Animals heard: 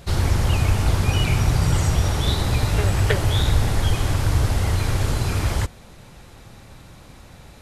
American Robin, Common Yellowthroat, Eastern Towhee